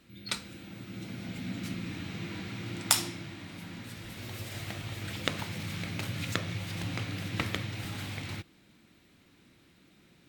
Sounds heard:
door open close, footsteps, light switch